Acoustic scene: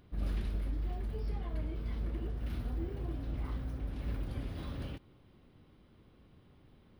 bus